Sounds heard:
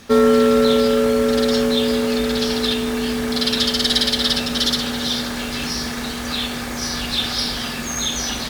church bell, bell